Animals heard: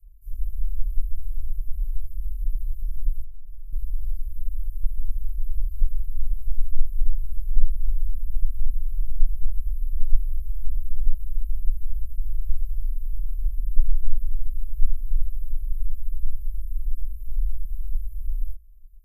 Black-and-white Warbler, Eastern Wood pewee, Hairy Woodpecker, Mourning Warbler, Red-eyed Vireo, Rose-breasted Grosbeak